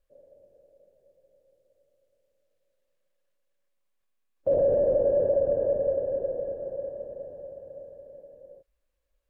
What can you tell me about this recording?
Sonar pings assorted
A series of sonar pings at various pitches
ping, sonar, synth